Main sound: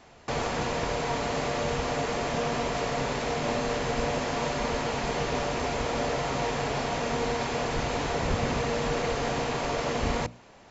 fan